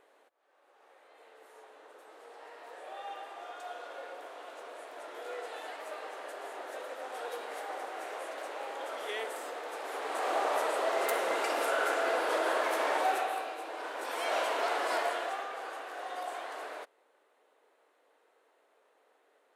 Crowd Cheering - Ambience
A sound of a cheering crowd, recorded with a Zoom H5.
event, sports, hall, crowd, big, cheer, cheering, concert, people, entertainment, stadium, games, loud, audience